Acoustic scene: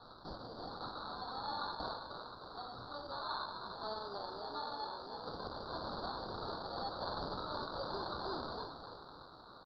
restaurant